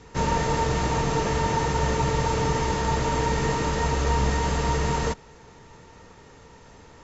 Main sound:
fan